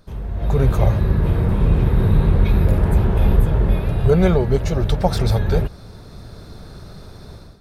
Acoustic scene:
car